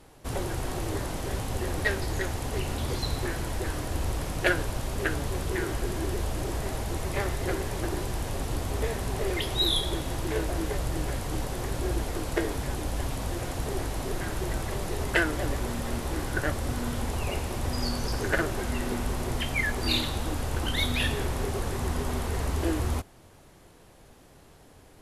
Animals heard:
Gray Catbird